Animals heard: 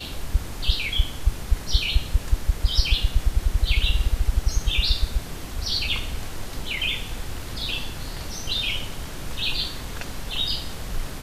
Black-throated Blue Warbler, Red-eyed Vireo